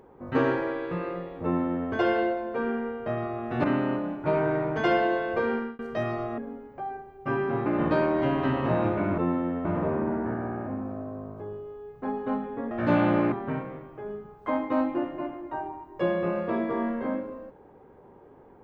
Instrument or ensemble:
solo piano